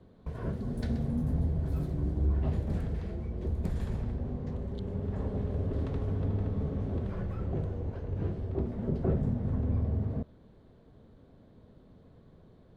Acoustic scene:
bus